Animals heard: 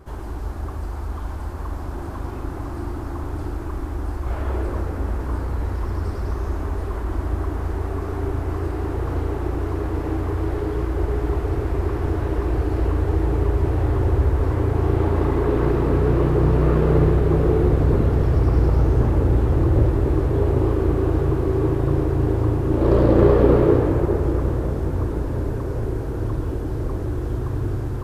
Black-throated Blue Warbler